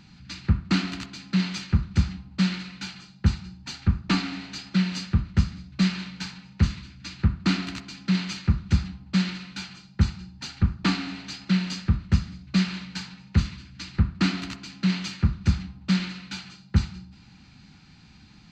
slow simple drum loop.
drum, drumloop, drums, slow